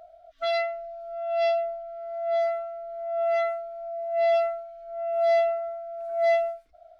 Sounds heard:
wind instrument and woodwind instrument, musical instrument, music